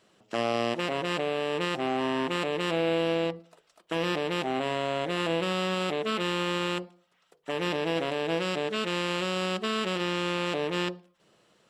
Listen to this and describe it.
Saxophone 2 - Tenor (unprocessed)
Konk Zooben low tenor saxophone melody.